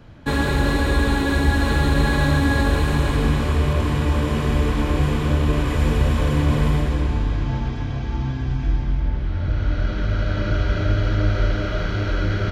Dark Sahara - Dark Thriller Sci-fi Myst Horror Fantasy Atmo Mood Cinematic